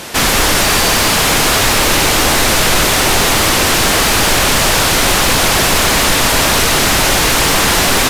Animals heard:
Black-throated Green Warbler